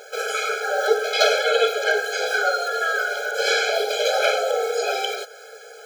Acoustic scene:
restaurant